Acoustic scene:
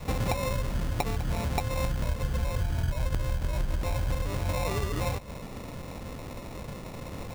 car